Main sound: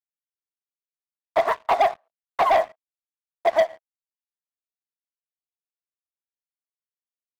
cough